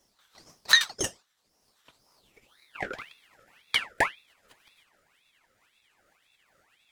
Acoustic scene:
kitchen